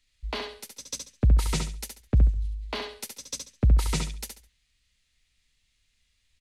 udarach 100bpm
100 bpm hiphop/breakbeat loop, subbassed basedrum and 2 snares, done by me around 2001.
100bpm, beat, breakbeat, hiphop, loop